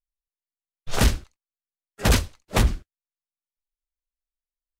Painful Sounding Punches
3 painful bonebreaking puch sounds. I recorded 3 sounds and combined them to get a puch, then I put the sounds in different order and took some out, to get a different sounding punch. For this sound I used a really cheap recorder called the "Sony T-Mark" and also I used the Audio Technica ATR6550 condenser shotgun mic.
3, painful, punches